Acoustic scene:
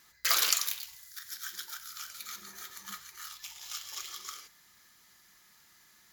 restroom